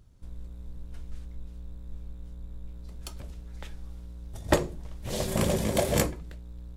Pulling a steel chair